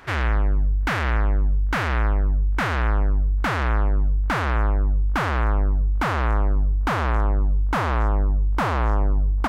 A set of 64 distorted kicks with gradually lowered equalizer frequency. This set is more like oldskool hardcore from the later 90's. The kick is only generated with SonicCharge MicroTonic. Good for oldskool hardstyle, nustyle hardstyle, jumpstyle and hardcore.
hardstyle, nustyle, jumpstyle, eq